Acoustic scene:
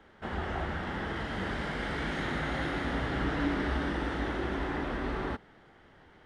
street